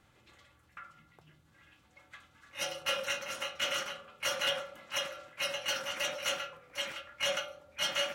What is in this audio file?
Close-up recording of radiator clanging and sputtering water.